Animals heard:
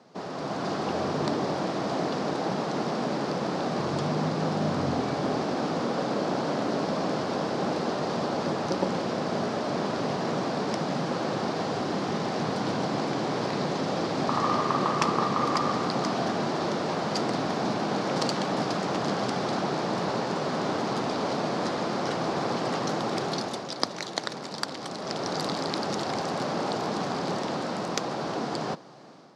Yellow-bellied Sapsucker